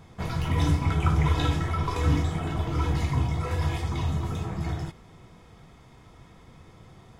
tub drain emptying